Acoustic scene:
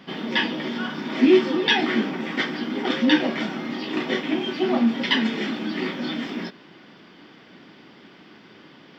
park